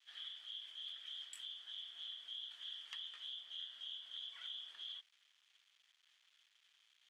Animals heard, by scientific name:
Velarifictorus micado